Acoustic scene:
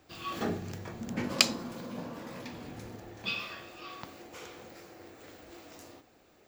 elevator